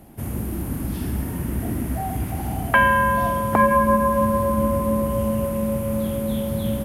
Playing with bells in a buddhist temple
Recorded myself playing with temple bells in front of a buddhist temple.
In the town of Chiang Rai, North-Thailand.
Ambiance of birds, crickets and monk sweeping the courtyard.
Recorded with a Sony PCM D100, built-in mics.
Rai, Crickets, Monk, Bells, Meditation, Nature, Zen, Thailand, Buddhist, Chiang, Temple